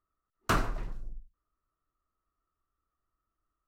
Wood Impact 3 {Hit by axe}
This is the sound of me hitting a hardwood pallet with a tomahawk.
Don't worry, the pallet was thrown out by lobstermen and stank of bait. I would never hurt a law-abiding pallet!
axe, bad-lumberjack, cut, development, field-recording, game, games, gaming, hit, impact, wood